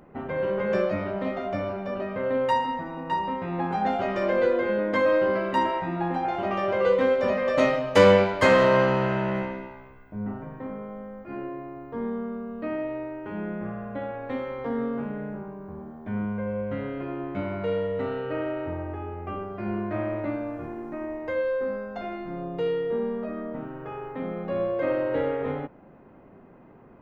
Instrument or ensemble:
solo piano